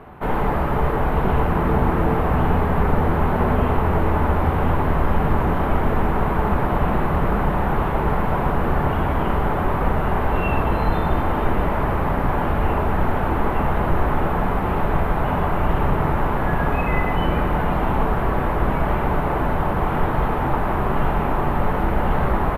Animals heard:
Hermit Thrush